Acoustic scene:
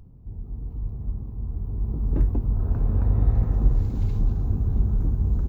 car